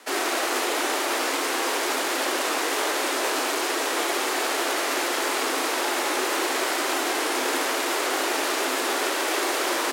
Stream Rapids 1
creek, current, lake, marsh, outdoor, rapids, river, stream, streaming, water